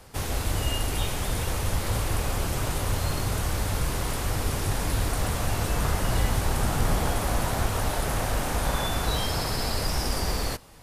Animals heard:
Hermit Thrush, Orange-crowned Warbler